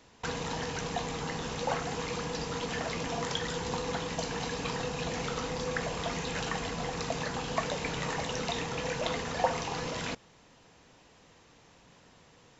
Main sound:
pump